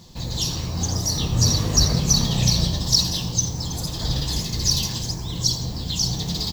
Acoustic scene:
residential area